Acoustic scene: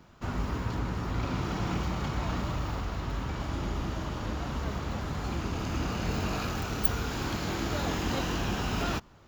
street